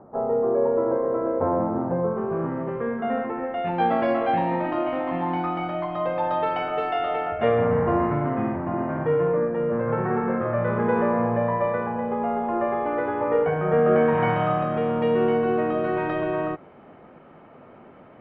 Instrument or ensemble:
solo piano